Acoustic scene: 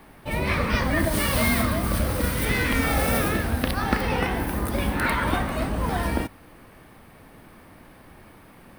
park